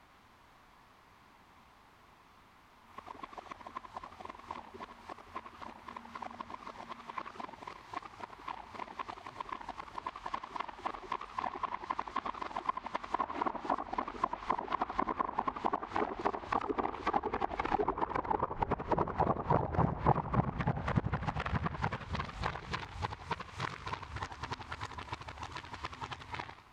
Hevoset ohi, kaviot / Two horses passing by at a trot on asphalt, hooves clattering
Kaksi hevosta ravaa ohi asfaltilla, kavioiden kopsetta.
Paikka/Place: Suomi / Finland / Kitee, Sarvisaari
Aika/Date: 12.07.1982
Hooves, Steps, Horses, Suomi, Ravi, Trot, Hevonen, Kaviot, Askeleet, Tehosteet, Clatter, Yleisradio, Finland, Yle, Hevoset, Field-recording, Soundfx, Trotting, Kopse, Finnish-Broadcasting-Company